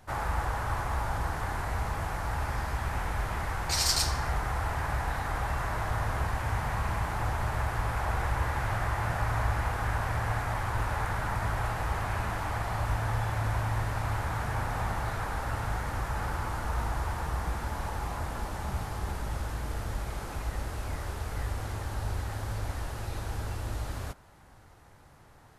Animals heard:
Gray Catbird